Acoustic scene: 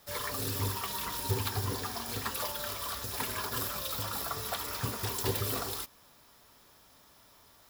kitchen